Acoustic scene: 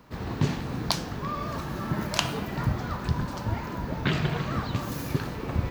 residential area